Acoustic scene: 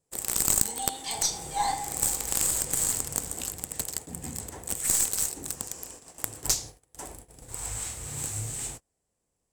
elevator